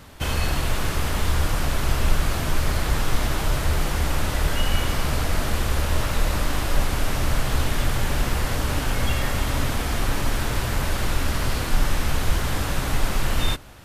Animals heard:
Wood Thrush